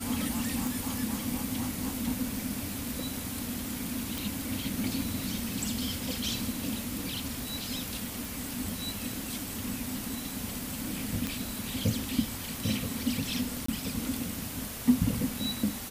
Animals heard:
Pygmy Batis